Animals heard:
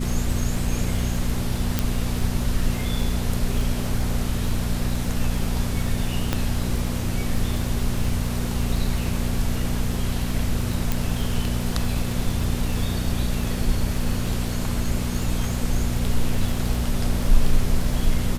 Black-and-white Warbler, Blue Jay, Red-eyed Vireo, White-throated Sparrow